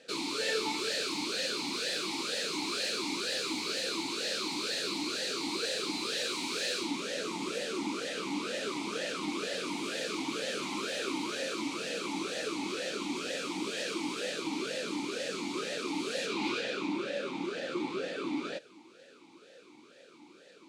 it was recorded as exterior voice in a industrial complex.
industry, work, machinery, worker, machines, industrial